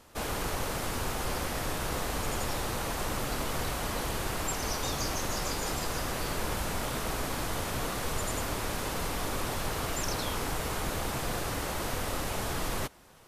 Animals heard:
Mountain Chickadee, Wilson's Warbler